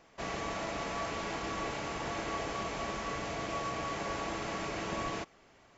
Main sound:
fan